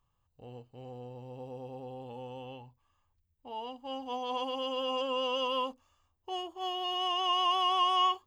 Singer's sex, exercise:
male, long tones